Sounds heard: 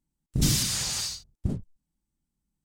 fire